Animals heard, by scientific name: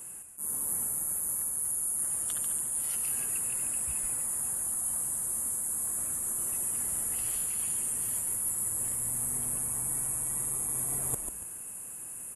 Diceroprocta apache